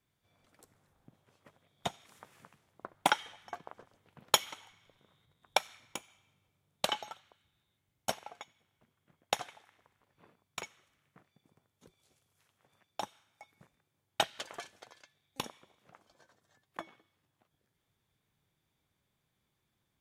Pick axe striking rocks #2
Pick striking rocks at road cutting, Leith, Tasmania, shovel put down at start. Recorded on a Marantz PMD 661 with a Rode NT4 at 11:35 pm, 15 Feb 2021, Take 2
dig, Field-recording, pick-axe, rock, shovel